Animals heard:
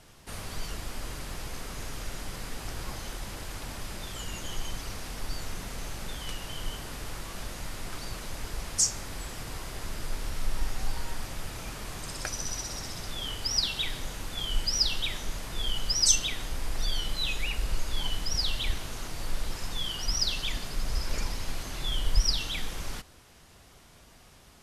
Rufous-breasted Wren, Rufous-capped Warbler, Rufous-tailed Hummingbird